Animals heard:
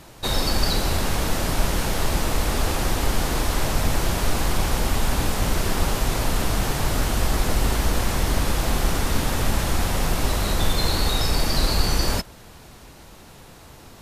Winter Wren